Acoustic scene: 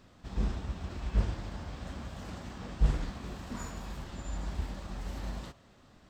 residential area